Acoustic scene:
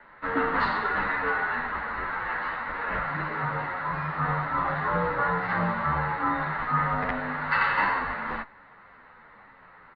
cafe